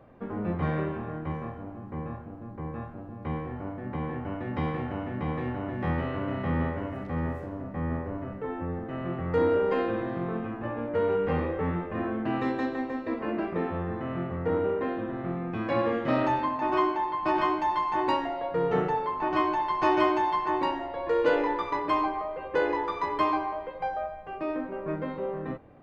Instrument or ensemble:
solo piano